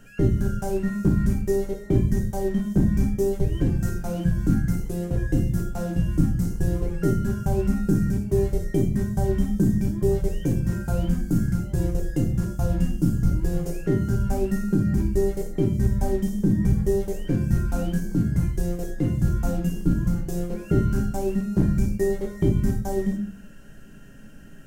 Happy Horror
hardcore, hardtek, horro